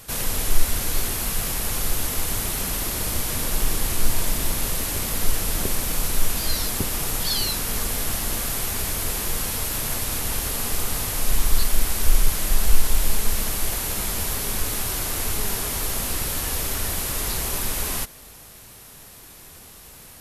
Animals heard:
Hawaii Amakihi